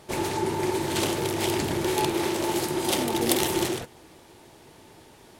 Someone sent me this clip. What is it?
AMB Caisse Supermarché
A la caisse d'un Supermarché, sur le tapis roulant
At the checkout of a supermarket, on the treadmill